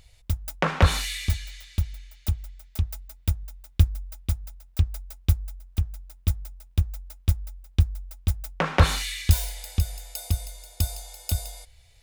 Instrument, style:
drum kit, rock